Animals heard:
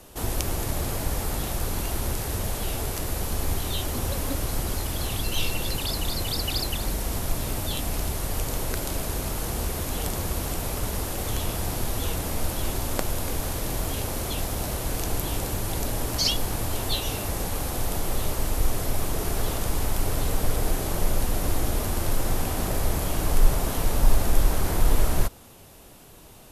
Hawaii Amakihi